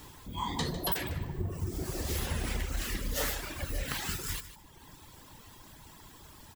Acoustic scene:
elevator